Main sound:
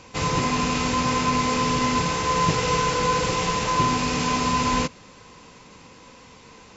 slide rail